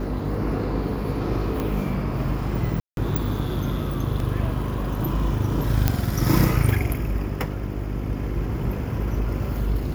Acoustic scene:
residential area